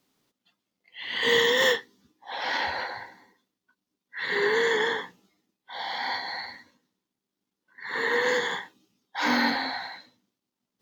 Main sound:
sigh